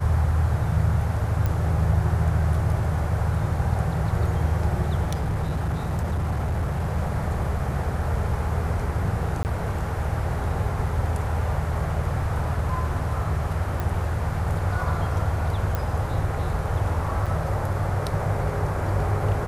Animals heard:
Canada Goose, Song Sparrow